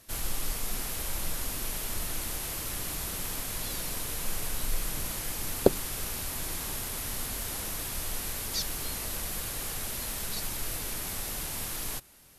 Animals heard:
Hawaii Amakihi